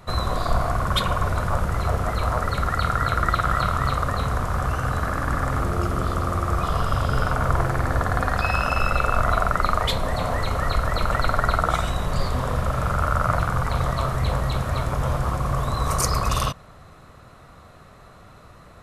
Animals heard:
Eastern Phoebe, Northern Cardinal, Red-winged Blackbird, unidentified bird